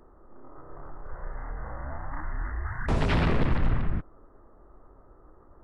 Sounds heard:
explosion